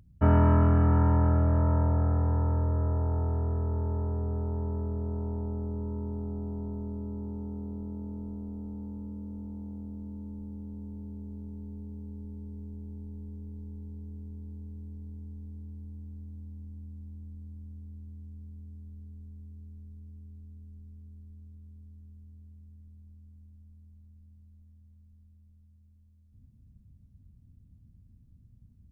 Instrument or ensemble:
grand piano